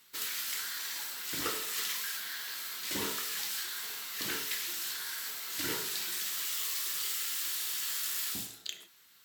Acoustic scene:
restroom